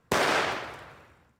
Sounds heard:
explosion